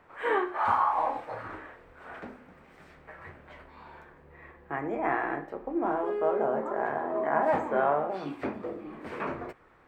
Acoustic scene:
elevator